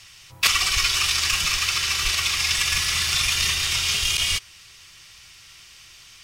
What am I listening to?
Engine Startup
I made this sound with my remote-controlled helicopter, a cheap microphone, and Audacity.
podracer, car, plane, pod-racer, engine, remote-control, startup, helicopter, star-wars